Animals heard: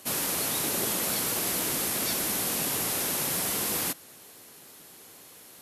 Hawaii Amakihi